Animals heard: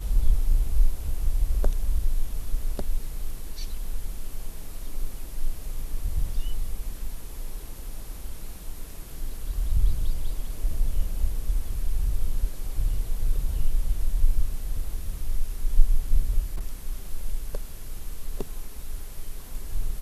Hawaii Amakihi